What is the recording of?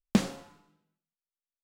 CPGNB SNARE 001
Combination of many real and sampled snare drums, processed.
drum, processed